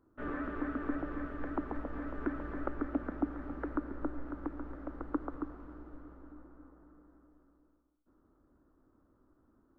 hf-7302 110bpm Tranceform!
A techno interlude @110bpm. 8 seconds. Made with TS-404. Thanks to HardPCM for the find, this is a very useful loop tool!
acid, acid-bass, loop, electronica, techno, 110bpm, ts-404, electro, bass, dance, interlude